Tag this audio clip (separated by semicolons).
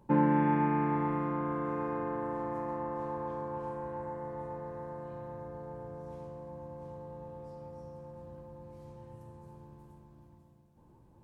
chords; keys; piano